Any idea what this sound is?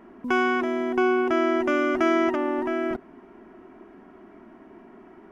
shorter guitar loop with a string droning while the others are rhythmically plucked. the most excited sound out of the burzGuit loops.
ryan played his electric guitar directly into my tascam us-122 usb soundcard. no amp, no mic, no processing.